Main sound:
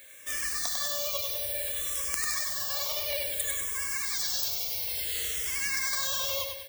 mosquito